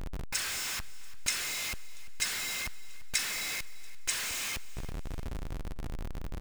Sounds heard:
clock, mechanisms